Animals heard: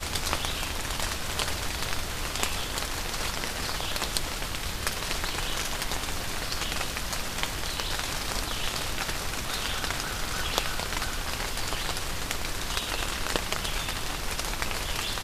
American Crow, Red-eyed Vireo